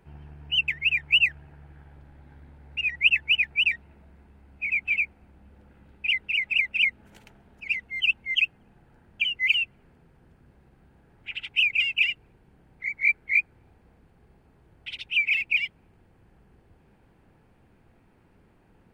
Northern Mockingbird's various different calls. This was taken 4-6-19 in Sebring, FL. Very good audio. This bird was perched on a video camera, singing directly into its microphone. I was in a truck with audio coming into the console, and immediately started tracking when I heard it.
field-recording, mockingbird, birdsong, bird